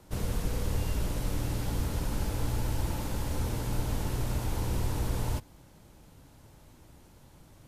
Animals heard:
Hermit Thrush